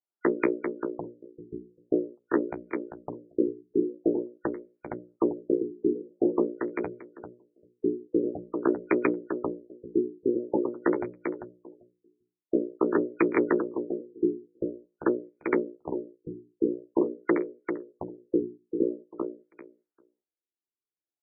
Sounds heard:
keyboard typing, phone ringing